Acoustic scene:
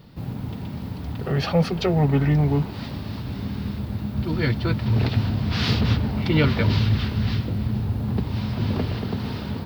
car